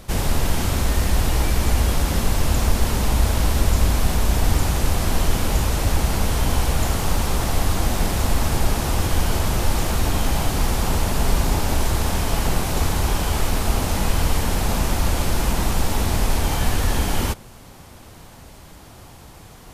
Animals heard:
Blue Jay